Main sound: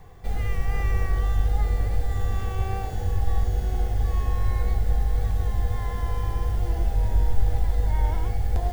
mosquito